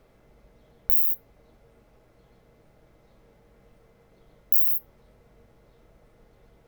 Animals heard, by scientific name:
Isophya plevnensis